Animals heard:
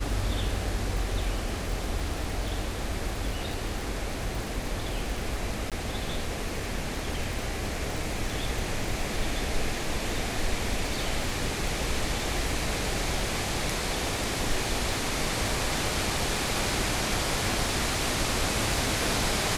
Red-eyed Vireo